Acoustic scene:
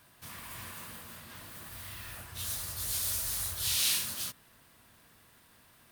restroom